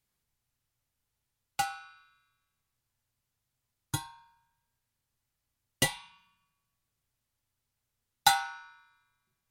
Scissors hitting upside down stainless steel pot recorded from inside with laptop and USB microphone in the kitchen. Make percussive hits from it.
percussion, dangerous, kitchen, sounds, foley